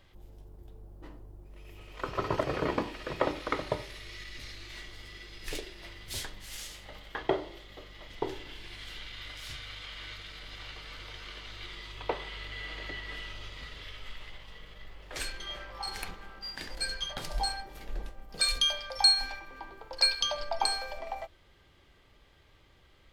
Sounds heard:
phone ringing